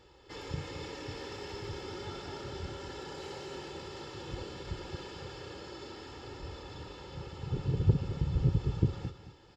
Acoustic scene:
street